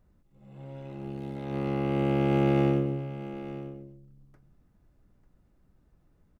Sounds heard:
bowed string instrument, musical instrument, music